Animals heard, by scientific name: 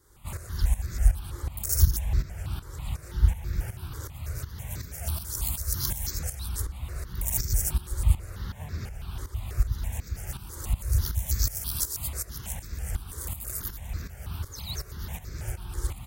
Pseudochorthippus parallelus